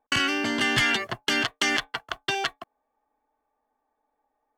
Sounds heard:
electric guitar, guitar, plucked string instrument, musical instrument, music